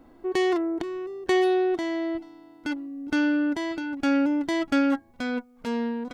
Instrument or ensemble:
acoustic guitar